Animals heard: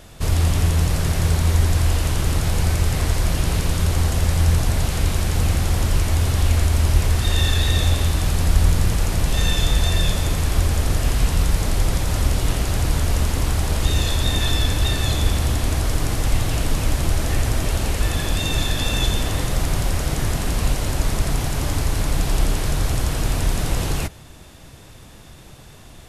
Blue Jay